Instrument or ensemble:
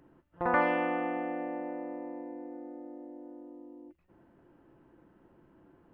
electric guitar